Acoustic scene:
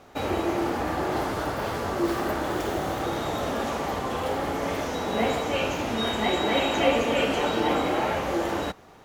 subway station